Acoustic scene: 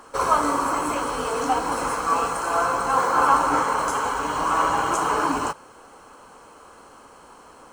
subway station